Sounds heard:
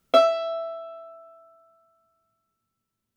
bowed string instrument, musical instrument, music